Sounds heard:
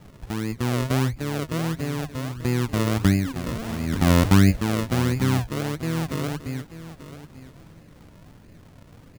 guitar, plucked string instrument, musical instrument, music